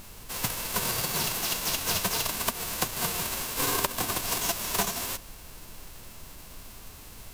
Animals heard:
Black-and-white Mannikin